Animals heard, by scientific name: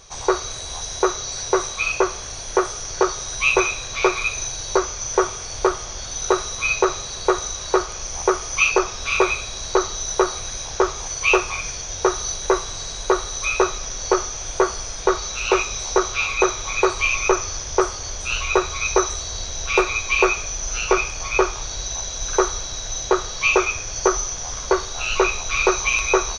Boana albomarginata, Boana faber, Phyllomedusa distincta